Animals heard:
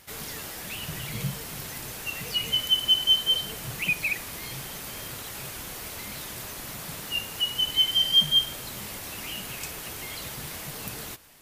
Sulphur-breasted Bushshrike